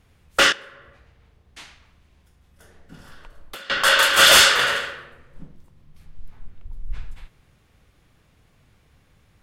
Industrial Metal Runner Drop
Stereo
I captured it during my time at a lumber yard.
Zoom H4N built in microphone.
engine, machine, metalic, factory, operation, mechanical, start, industrial, Power, machinery, sounds, workshop